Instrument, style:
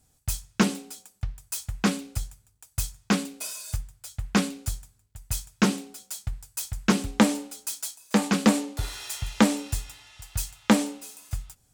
drum kit, rock